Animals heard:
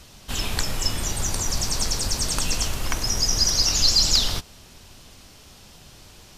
Chestnut-sided Warbler, Red-eyed Vireo, Tennessee Warbler